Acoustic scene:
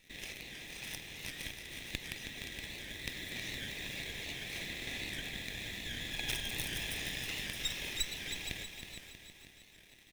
residential area